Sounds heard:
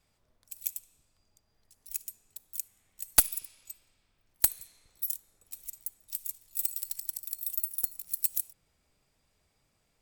keys jangling, domestic sounds and home sounds